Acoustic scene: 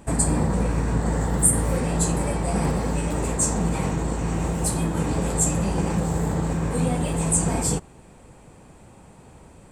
subway